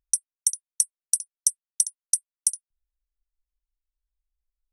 hi hat loop